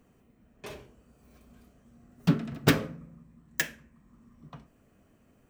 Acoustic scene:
kitchen